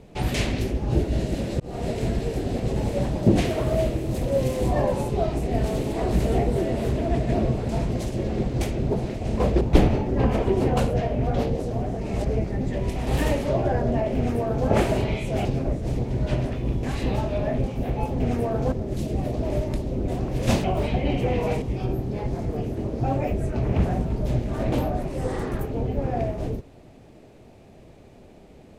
Target superstore on a Wednesday evening
Recording of a Target supermarket at around 6pm on a weekday evening
field-recording, shopping, shop, superstore, Target, supermarket, ambience